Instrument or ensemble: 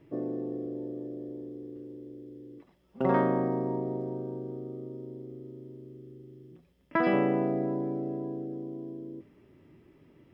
electric guitar